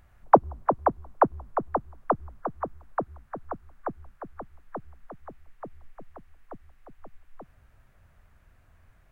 A long delayed 14 second stab.
All my own work.